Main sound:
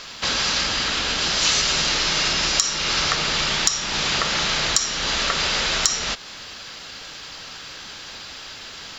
valve